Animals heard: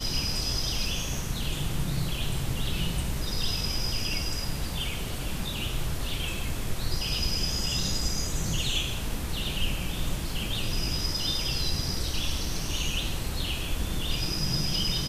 Black-and-white Warbler, Black-throated Blue Warbler, Dark-eyed Junco, Red-eyed Vireo